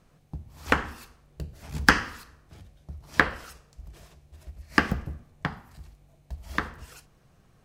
Cutting Zucchini
Just a big zucchini on a wooden cutting board getting cut by a big knife. Zoom H2 recording.